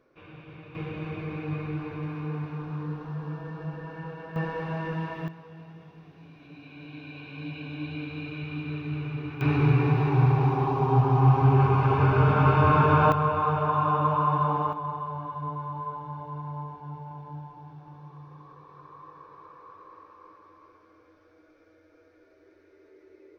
Spooky Ghost Sound
Originally my voice but slowed down so I sound like a ghost
evil, ghost, haunted, horror, nightmare, phantom, spectre, spooky